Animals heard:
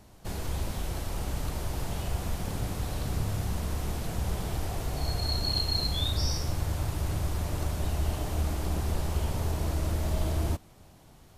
Black-throated Green Warbler, Red-eyed Vireo